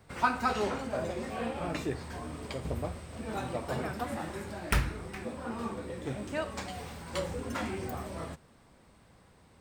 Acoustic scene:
restaurant